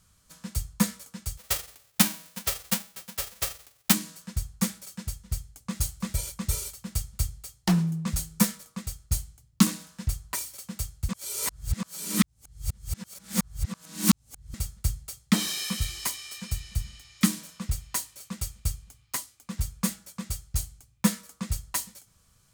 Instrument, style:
drum kit, middleeastern